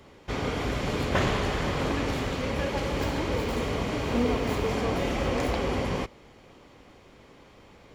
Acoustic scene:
subway station